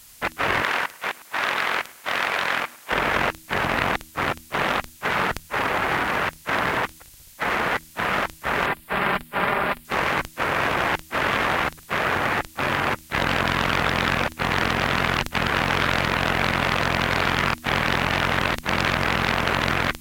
This is me searching radio stations from medium and shortwaves. Recorded straight from my radio headphone output to Zoom h1n. No editing.